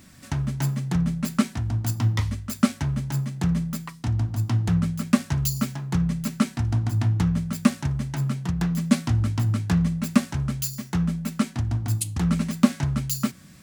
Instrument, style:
drum kit, latin